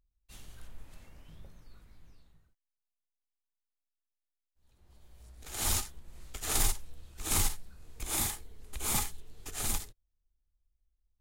working with a rake
rake, garden